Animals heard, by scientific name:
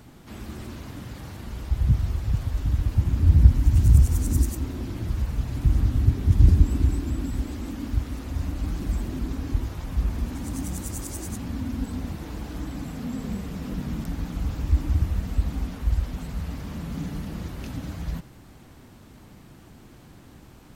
Pseudochorthippus parallelus